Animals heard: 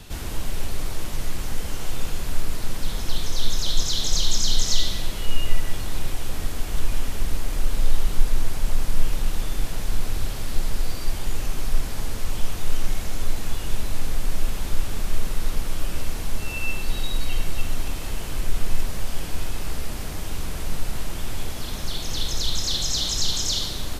Hermit Thrush, Ovenbird